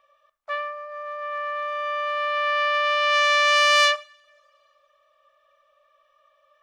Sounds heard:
trumpet, brass instrument, musical instrument, music